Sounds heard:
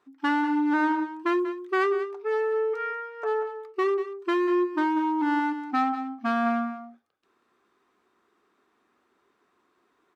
wind instrument and woodwind instrument, musical instrument, music